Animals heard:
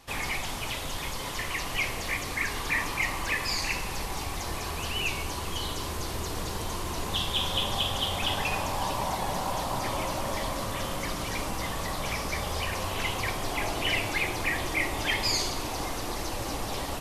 Gray-throated Barbet, Yellow-whiskered Greenbul